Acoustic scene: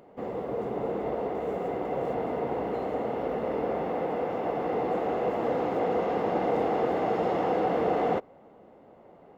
subway station